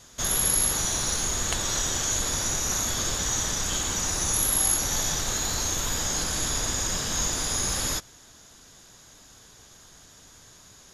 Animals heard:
Tawny-bellied Screech-Owl